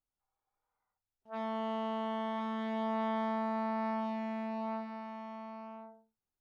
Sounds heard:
wind instrument and woodwind instrument, musical instrument, music